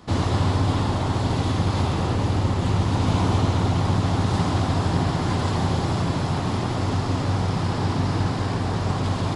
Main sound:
ship or boat